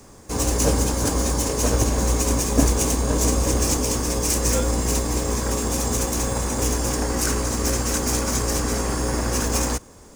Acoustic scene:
kitchen